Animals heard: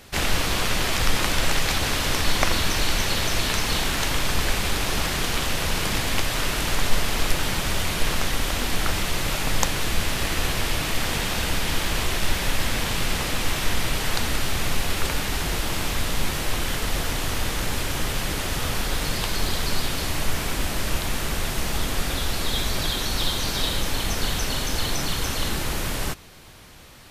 Ovenbird